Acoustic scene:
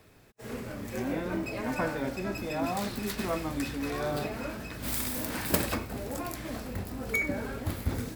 crowded indoor